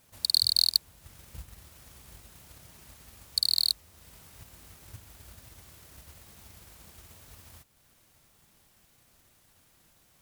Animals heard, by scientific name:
Nemobius sylvestris